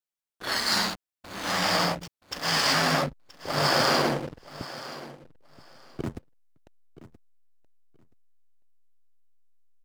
Inflating Balloon
Inflating a ballon by mouth
Balloon, Air, Inflate, expand